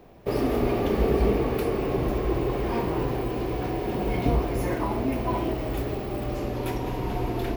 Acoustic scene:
subway